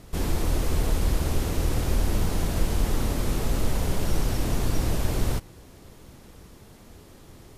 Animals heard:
Brown Creeper